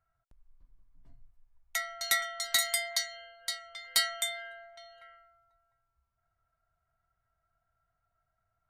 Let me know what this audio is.
Bell, ringing, ring
ring, ringing